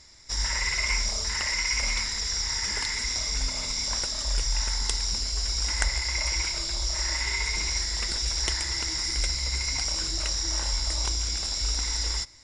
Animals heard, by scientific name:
Boana albopunctata, Boana lundii, Dendropsophus cruzi